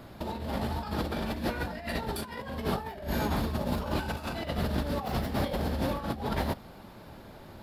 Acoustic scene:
restaurant